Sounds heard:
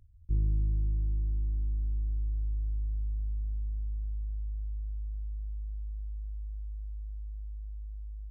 bass guitar, guitar, plucked string instrument, musical instrument, music